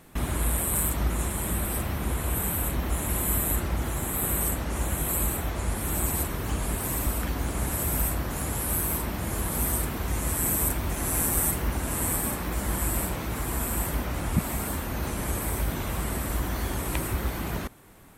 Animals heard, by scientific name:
Birrima castanea